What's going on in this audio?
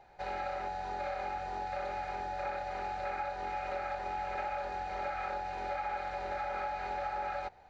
bench grinder draper gm125 v2
Recorded my Dad's bench grinder - idling rather than grinding. the click at the start and end is the power switch. Recorded on ipod touch 3g with blue mikey microphone and FiRe app.
bench, grinder, sound-museum